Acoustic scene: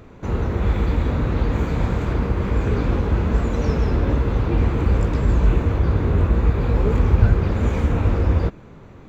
park